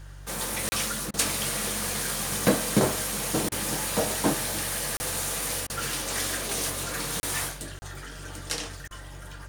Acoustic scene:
kitchen